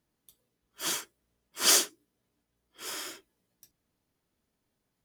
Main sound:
sniff